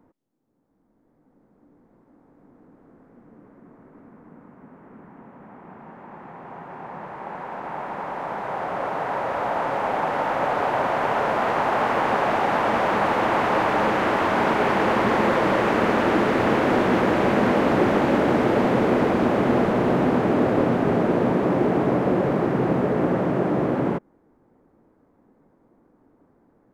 A clipped F18 recording that I thought may be salvageable as an ambiance. Someone may find it useful.
wooshing, noise, synthetic-atmospheres, rushing, jet, air